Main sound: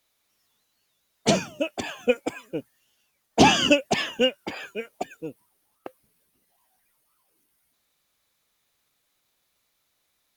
cough